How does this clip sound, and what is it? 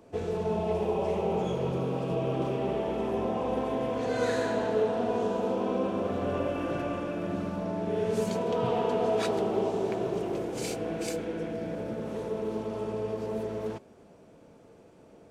21 08 08-19 00-Coro monjes montserrat
A very nice present to all the visitors of the Moreneta’s Monatery: a choir of fifteen monks singing with a little church organ. Their voices, very good synchronized, solemn, filled sound, and we can’t distinguish the real ones, from the reverberated ones. From time to time, some tourists move around making noises: clothes brushing, some voices, babies crying, coughs, some camera flashing, hits at the stairs, some door opening… But at the end, and above all this kind of noises, the solemn sing of the monks wins the battle and all we hear is that king of lullaby that wrap us up and fills the soundscape.
barcelona, monks, montserrat, singing, spain